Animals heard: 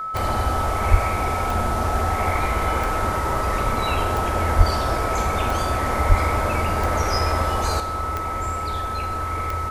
Gray Catbird, Song Sparrow